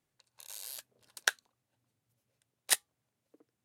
Zorky camera close
An old Zorky 4 shutter sound.
Recorded with a Zoom H2n.
Normalized, hum and hiss reduction with Audacity.
sound-effect, shutter, Zorky, camera